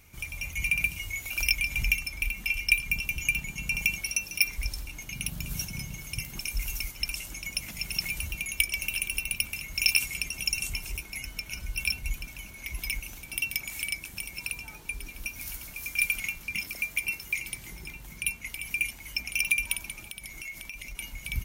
Sheeps Eating Grass